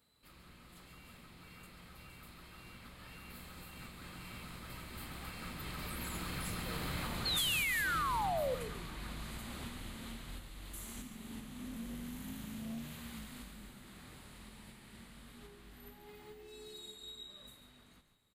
Moorgate - Bus arriving at stop